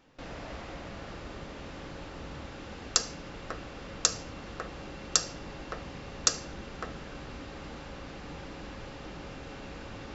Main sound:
valve